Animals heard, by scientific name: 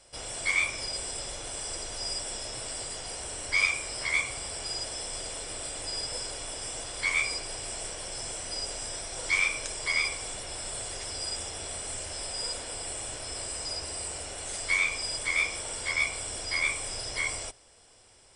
Boana albomarginata